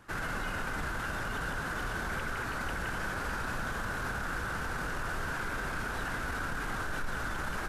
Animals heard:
Apapane